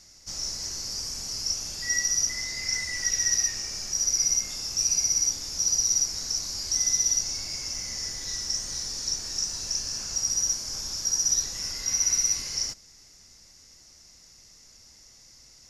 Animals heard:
Black-faced Antthrush, Buff-breasted Wren, Hauxwell's Thrush, Plumbeous Antbird